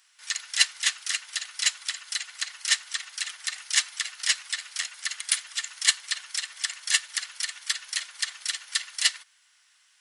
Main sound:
sewing machine